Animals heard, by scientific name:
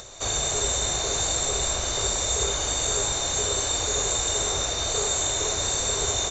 Boana faber